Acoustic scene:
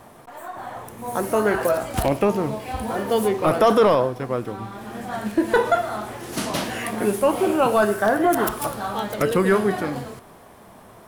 crowded indoor